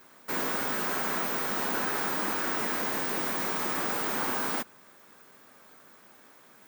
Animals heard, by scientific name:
Chorthippus eisentrauti